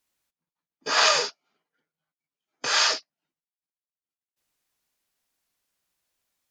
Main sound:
sniff